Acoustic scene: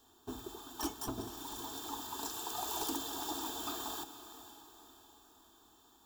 kitchen